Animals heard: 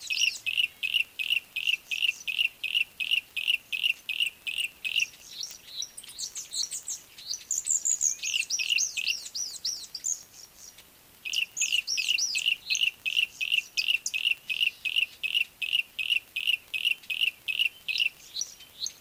Red-fronted Prinia, Yellow-breasted Apalis